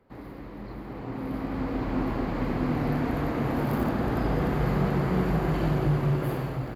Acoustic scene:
street